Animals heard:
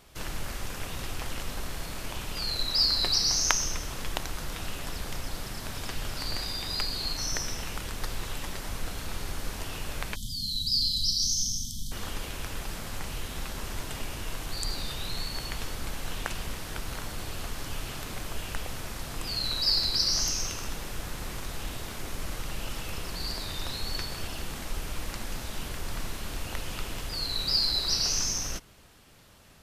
Black-throated Blue Warbler, Black-throated Green Warbler, Eastern Wood pewee, Ovenbird, Red-eyed Vireo